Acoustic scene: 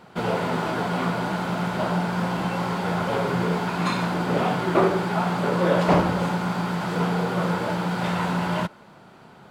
cafe